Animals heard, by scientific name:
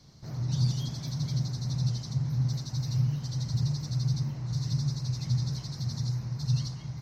Gymnotympana varicolor